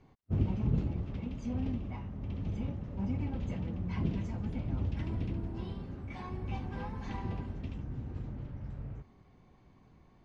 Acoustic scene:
bus